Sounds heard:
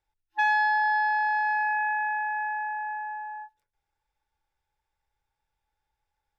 wind instrument and woodwind instrument, musical instrument, music